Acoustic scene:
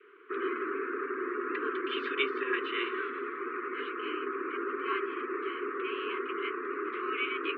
car